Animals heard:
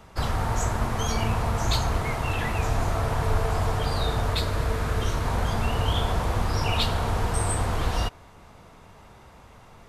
Gray Catbird, Red-winged Blackbird